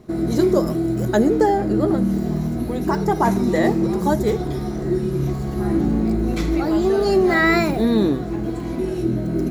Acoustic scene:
restaurant